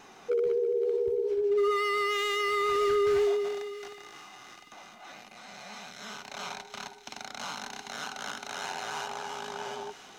granulated plastic rub
unicel frotado con cable generando feedback, tiene un feedback más grave - medioso y un grano de unicel un poco más separado